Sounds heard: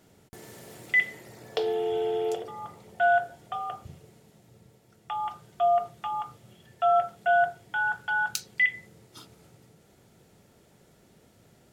telephone, alarm